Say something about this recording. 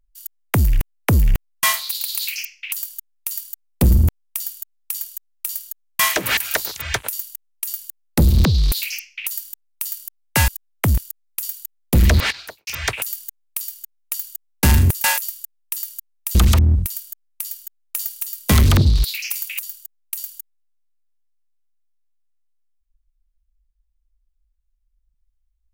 A loop of glitchy percussion, suitable for rage or leftfield trap.
drums, glitch, 110-bpm, noise, trap